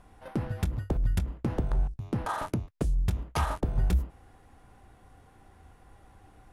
LoWPass EqUalS 11111
SIck BEats from The block -
Sliced and Processed breaks beats and sick rythms for IDM glitch and downtempo tracks Breakbeat and Electronica. Made with battery and a slicer and a load of vst's. Tempos from 90 - 185 BPM Totally Loopable! Break those rythms down girls! (and boys!) Oh I love the ACID jazZ and the DruNks. THey RuLe!